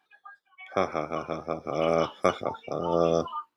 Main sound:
laughter